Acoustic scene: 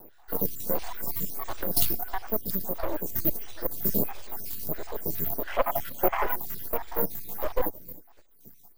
restaurant